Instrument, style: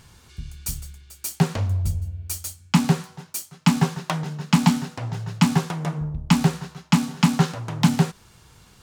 drum kit, hiphop